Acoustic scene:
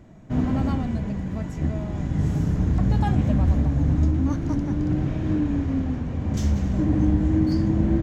bus